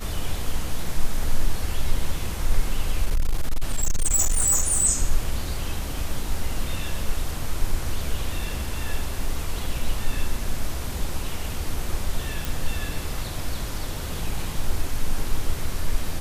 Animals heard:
Blackburnian Warbler, Blue Jay, Ovenbird, Red-eyed Vireo